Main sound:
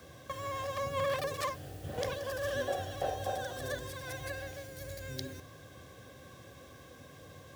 mosquito